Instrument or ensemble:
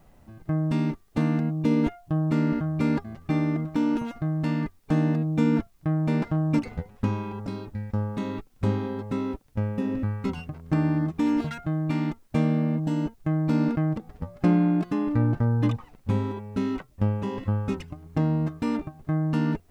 acoustic guitar